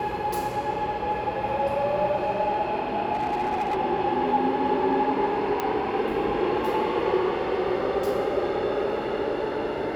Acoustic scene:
subway station